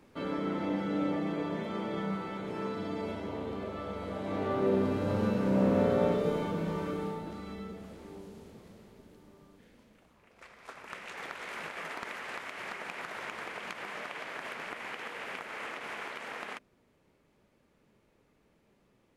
20100213.tuning.ovation
musicians tuning their instruments (symphonic orchestra), then silence, then welcoming ovation. Olympus LS10 internal mics.
ambiance, concert, murmur, music, performance, stalls, theater